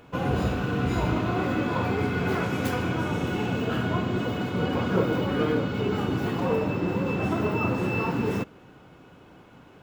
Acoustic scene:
subway station